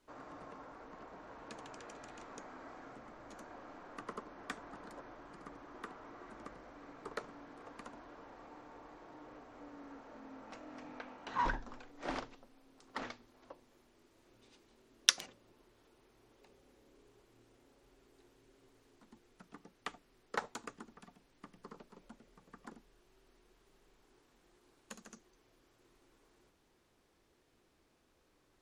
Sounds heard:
keyboard typing, light switch, window open close